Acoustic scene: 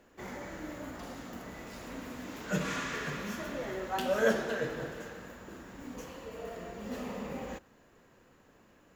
subway station